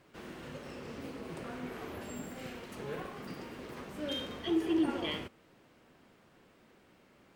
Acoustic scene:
subway station